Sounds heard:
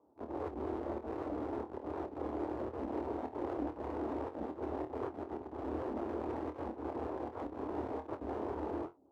bird vocalization and bird call and bird song, animal, bird, wild animals